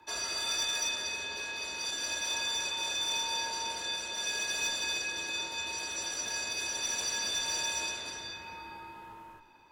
School Bell
our, town